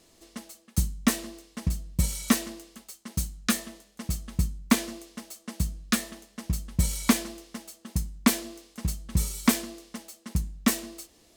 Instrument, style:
drum kit, funk